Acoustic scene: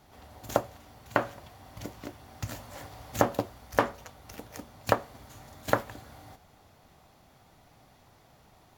kitchen